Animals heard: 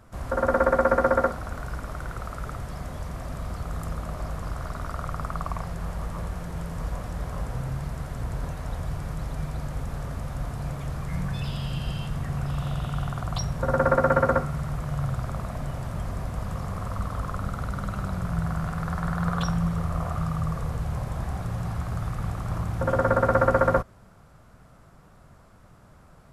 Red-winged Blackbird, unidentified bird